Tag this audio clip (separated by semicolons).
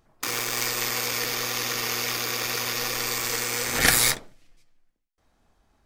unlock; buzzer; door; ext; apartment